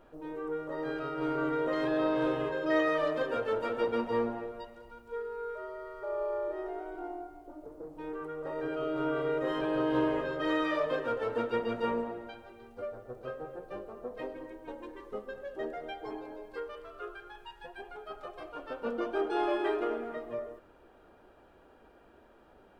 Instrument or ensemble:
wind octet